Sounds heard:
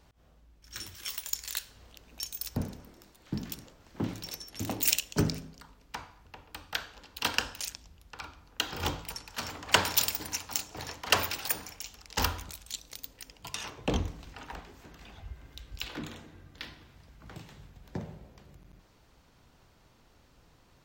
door open close, footsteps, keychain